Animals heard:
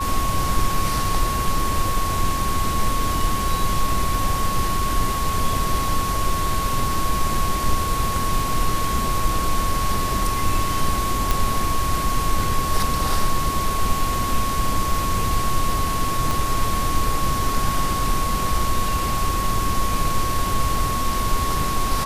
Hermit Thrush